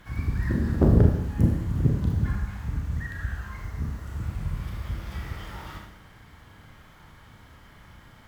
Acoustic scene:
residential area